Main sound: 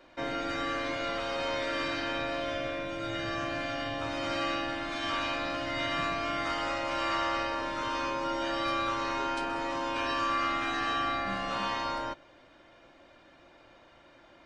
bell